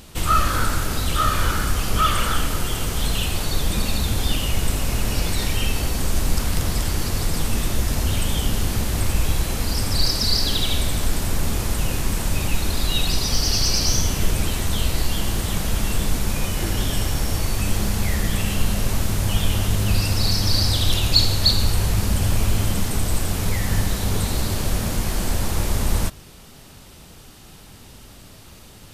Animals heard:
American Crow, American Robin, Black-throated Blue Warbler, Black-throated Green Warbler, Chestnut-sided Warbler, Mourning Warbler, Red-eyed Vireo, Scarlet Tanager, Veery